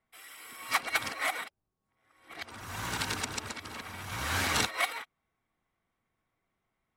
delphis SUZI COLD START LOOP #120 reverse
Cold Start Suzuki GSX 1100e engine sounds while the engine was cold.
120bpm, engine, gsx, motor, suzuki